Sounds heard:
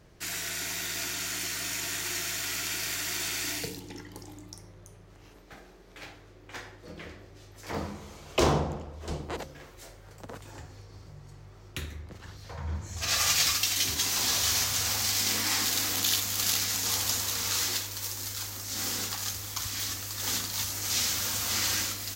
door open close, footsteps, running water